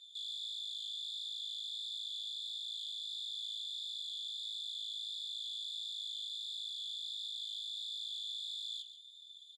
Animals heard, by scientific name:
Oecanthus dulcisonans